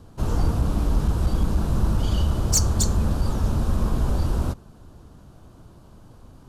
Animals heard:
Rufous-capped Warbler